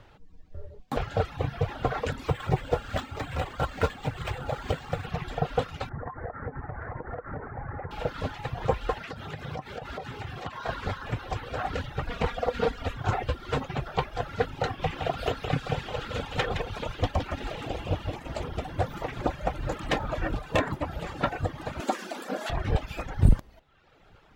I recorded this sound back in 2002. An escalator where the floor was scrapping the ground as it went into the ground.
moving, srcapping